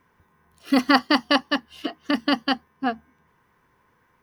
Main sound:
laughter